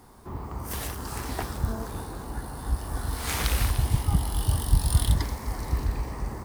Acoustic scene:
park